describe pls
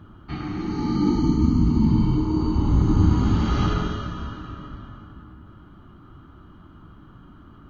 Sort of an unearthly drone, with a bit of a growl near the end.
scary, drone, unearthly, creepy